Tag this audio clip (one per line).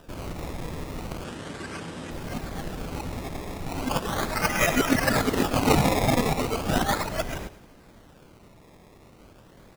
fx
noise
reversed